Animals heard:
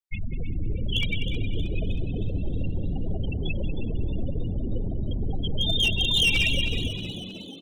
Red-eyed Vireo, Veery